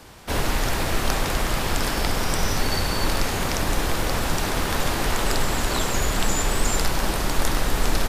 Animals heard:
Black-throated Green Warbler, Blackburnian Warbler